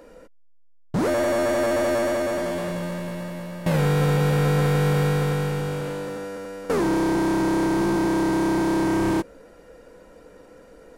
Digital Noise Feedback
A digital noise sound. Synthesized using a free vsti instrument. Can be used for horror/sci-fi movies and other media.
digital, effect, sound, sci-fi, synthesizer, synthetic, noise, feedback